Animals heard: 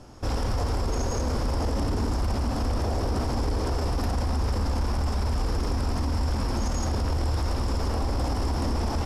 Black-capped Chickadee, Gray Catbird